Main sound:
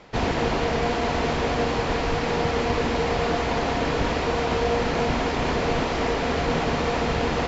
fan